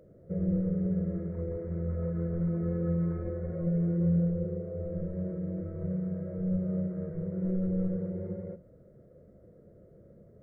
I made this ambient in audacity
dark, ambience, smooth